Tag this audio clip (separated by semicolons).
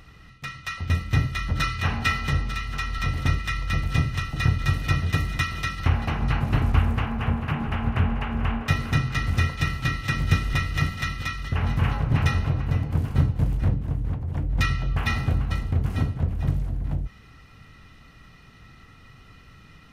rhythm; beat; percussion; percussion-loop; synth; percussive; improvised; war; drum-loop; ethnic; drums; synthesizer